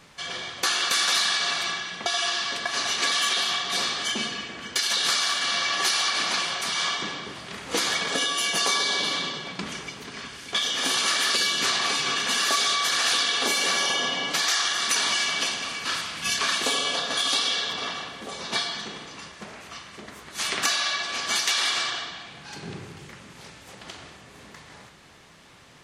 Lots of bangs, bongs, clangs and you-name-it-whats. Yesternight our theatrical trouppe had been disassembling the set; main part of it is a huge, multi-ton construction consisting of several dozens (or hundreds?) steel tubes - it looks like erecting scaffolding, but much more steady. Disassembling it is a chore even if you have 25+ people around. I have recorded the later stage: clanging tubes are dragged to the hoister in order to be brought down to the ground level and loaded into a truck. Speech is cut off (hopefully all of it). Have a good use of it.